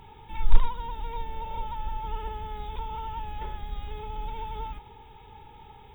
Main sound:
mosquito